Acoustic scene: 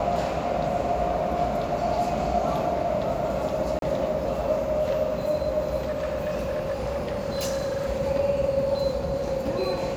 subway station